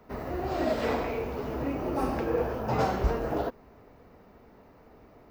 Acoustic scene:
crowded indoor